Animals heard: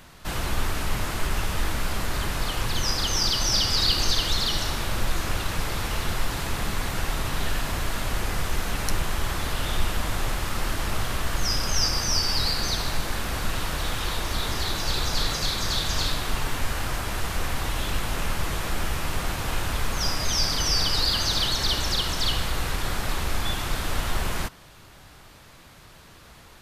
Louisiana Waterthrush, Ovenbird, Red-eyed Vireo